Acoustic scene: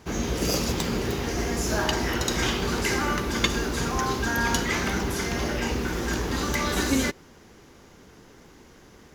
restaurant